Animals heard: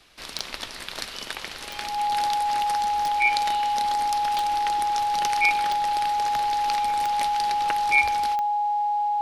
Iiwi